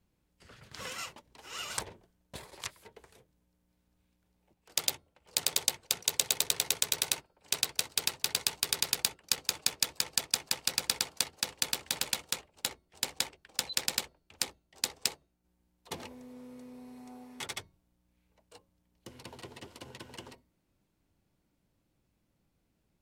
By request - a daisywheel typewriter in various states of being. AKG condenser microphone M-Audio Delta AP
click, daisywheel, mechanical, motor, typewriter, typing